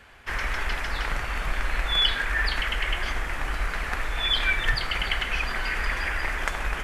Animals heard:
Apapane, Iiwi